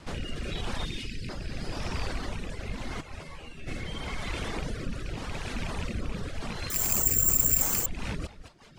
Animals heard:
Hermit Thrush, Northern Flicker, Orange-crowned Warbler